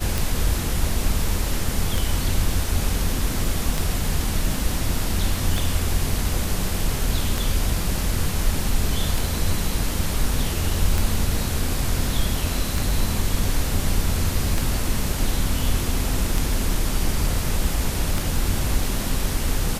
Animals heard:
Black-throated Green Warbler, Blue-headed Vireo, Winter Wren